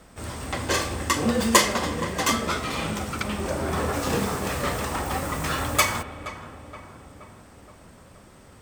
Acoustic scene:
restaurant